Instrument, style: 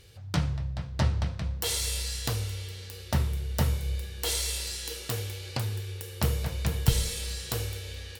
drum kit, rock